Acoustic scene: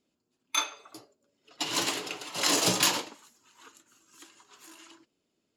kitchen